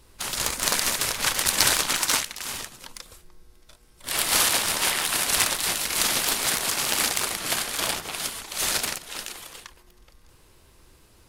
Rustling Packing Paper
Rustling around and crushing packing paper.